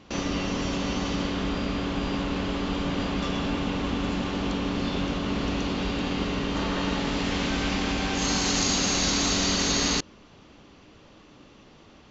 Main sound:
pump